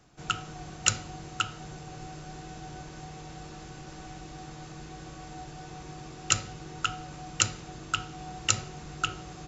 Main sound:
valve